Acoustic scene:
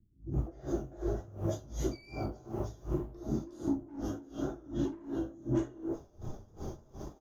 elevator